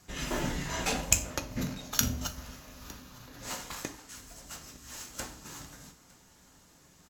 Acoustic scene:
elevator